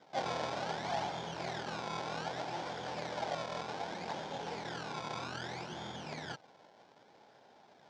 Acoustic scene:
residential area